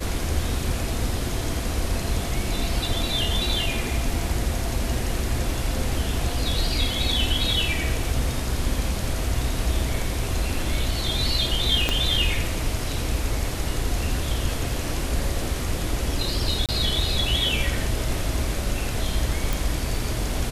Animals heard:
Veery